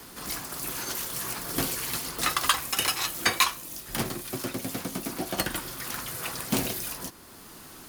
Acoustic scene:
kitchen